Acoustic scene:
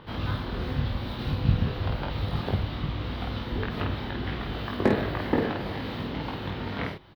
residential area